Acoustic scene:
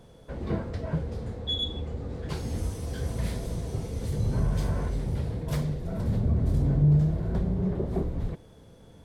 bus